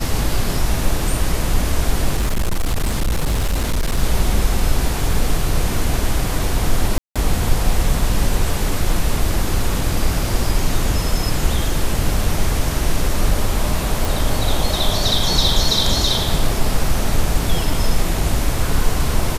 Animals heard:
Black-throated Blue Warbler, Black-throated Green Warbler, Blue-headed Vireo, Ovenbird